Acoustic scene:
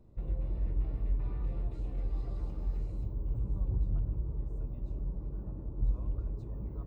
car